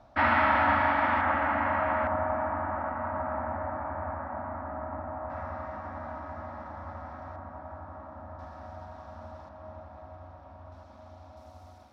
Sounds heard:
gong, percussion, musical instrument, music